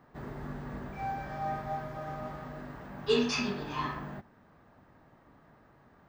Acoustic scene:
elevator